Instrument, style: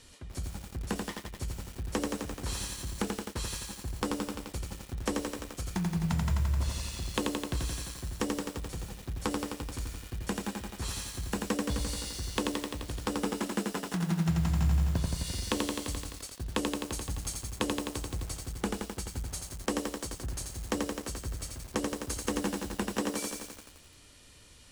drum kit, rock